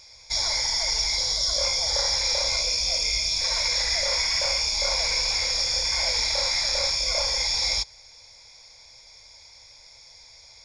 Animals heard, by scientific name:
Boana albopunctata, Boana lundii, Physalaemus cuvieri